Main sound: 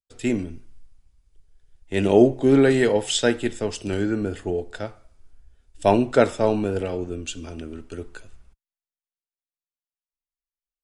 speech